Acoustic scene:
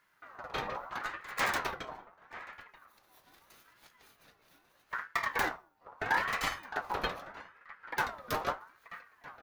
kitchen